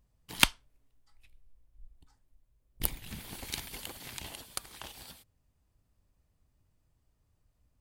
Close-up record tape measure
metal, ruler, measure